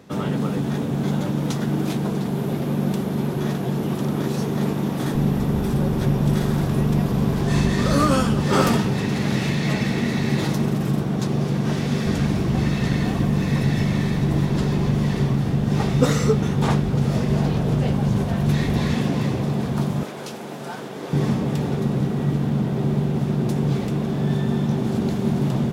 On the way home, I made a few recordings. In this one you can hear normal train sounds: people getting on and off, talking to each other, putting their bags on the rails, shuffling in their seats etc. Mono.